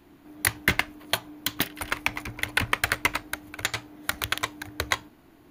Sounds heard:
keyboard typing